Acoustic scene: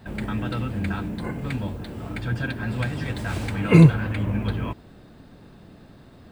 car